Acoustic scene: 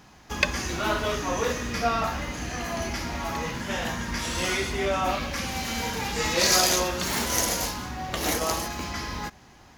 restaurant